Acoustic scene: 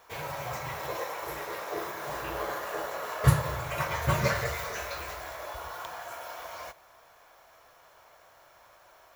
restroom